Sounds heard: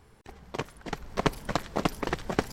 run